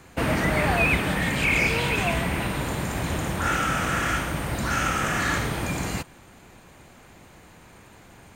1150city park sunday
Big park with old trees, the „Stadtgarten“ in the city of Cologne on a nice sunday may morning before noon. People walking and talking, many different bird calls and songs like blackbird, wren, green woodpecker a.o., loud calls of Ring-necked Parakeet (Psittacula krameri, originated from Asia or Africa, free-living in warmer regions of Germany since the early sixties), church bells, trains passing by. Sony ECM-MS907, Marantz PMD671.
cologne, parakeet, park